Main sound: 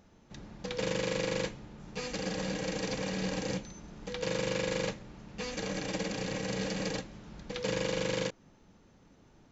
slide rail